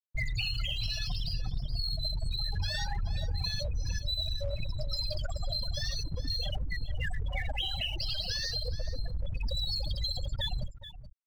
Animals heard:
Gray-backed Camaroptera